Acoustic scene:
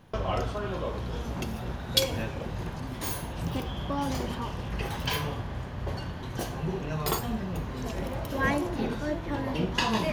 restaurant